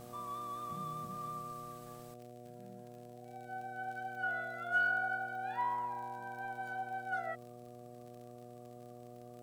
me playing prepared guitar, crappily recorded, completely dry.